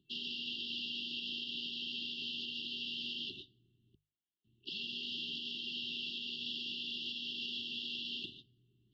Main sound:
power drill